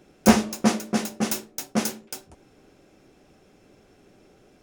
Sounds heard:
snare drum, drum, percussion, musical instrument, music